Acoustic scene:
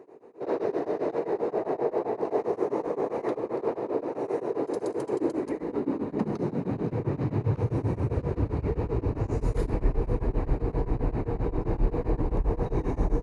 residential area